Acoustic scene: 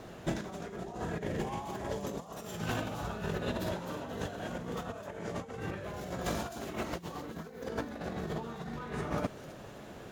restaurant